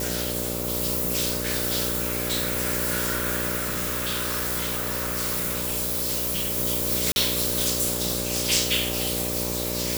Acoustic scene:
restroom